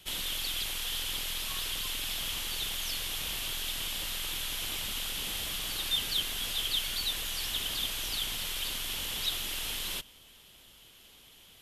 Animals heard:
Yellow-fronted Canary